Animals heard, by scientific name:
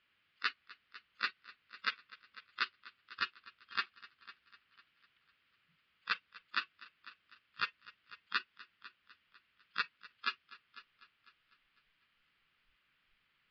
Tessellana orina